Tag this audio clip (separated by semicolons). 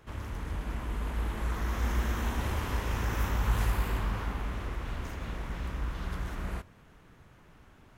binaural; field-recording; street; szczecin; background-sound; ambience; passing-cars; diy; zoom; people; city; cars; h2